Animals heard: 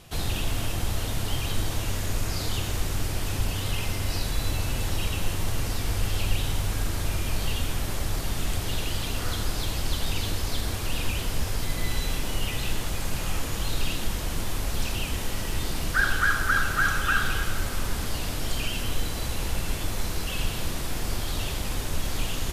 American Crow, Hermit Thrush, Ovenbird, Red-eyed Vireo